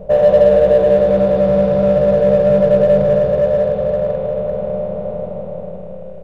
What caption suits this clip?
Something noisy with some ambience,with a lot of a lousy reverb...